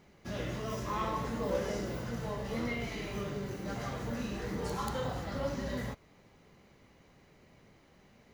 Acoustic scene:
cafe